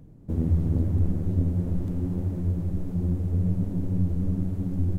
KELSOT25 long quiet receeding slide
Booming sound created via an avalanche on Kelso Dunes.